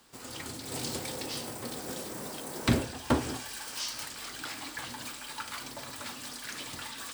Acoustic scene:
kitchen